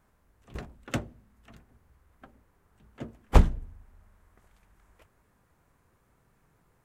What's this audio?
Opening and closing car door